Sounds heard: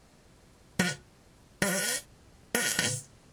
fart